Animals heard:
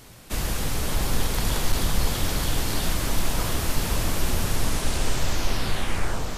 Black-throated Green Warbler, Ovenbird